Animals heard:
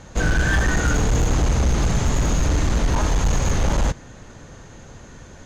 Long-tailed Manakin